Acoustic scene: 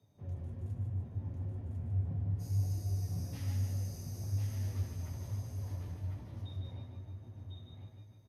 bus